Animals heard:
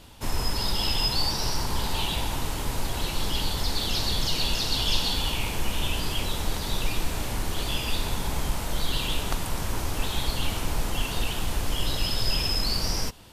Black-throated Green Warbler, Eastern Wood pewee, Ovenbird, Red-eyed Vireo, Scarlet Tanager